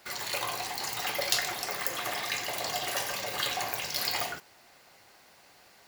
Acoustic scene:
restroom